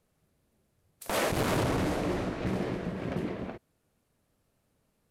Thunderstorm lightning strike
WARNING VERY LOUD
Recorded around 1 pm in Stockholm, Sweden. After several days of unusually high temperatures (around 30 celsius) a thunderstorm rolled in without warning. After recording 10 minutes of standard thunderstorm sounds, I thought I'd give it a rest. But you know, just a few more minutes.
This is a raw recording. No editing or has been done whatsoever. It is loud and it is distorted.
Recorded on Roland R-05
bang, boom, close, crack, distortion, explosion, field-recording, lightning, loud, near, pointblank, r-05, roland, rumble, stockholm, storm, strike, thunder, thunderstorm, weather